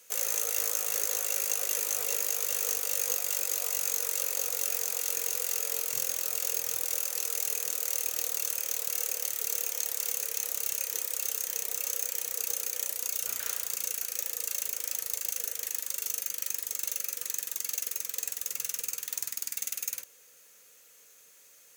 Bicycle rear wheel spinning freely, multiple speeds